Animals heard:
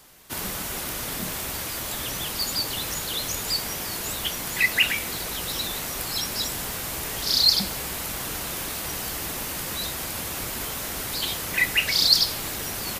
Common Bulbul